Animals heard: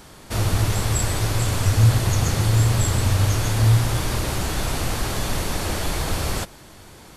Andean Emerald